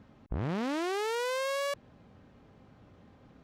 SCIAlrm8 bit sweep mid hi
8-bit similar sounds generated on Pro Tools from a sawtooth wave signal modulated with some plug-ins
alert, spaceship, synth, robot, beep, alarm, scifi, 8bit, computer